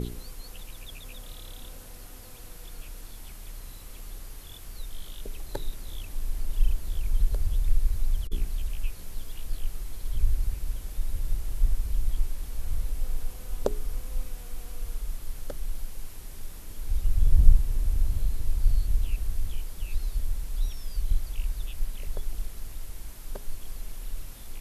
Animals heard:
Eurasian Skylark, Hawaii Amakihi